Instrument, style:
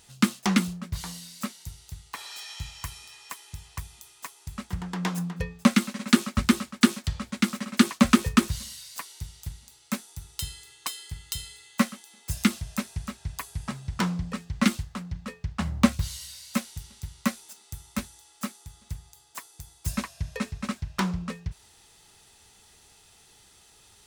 drum kit, latin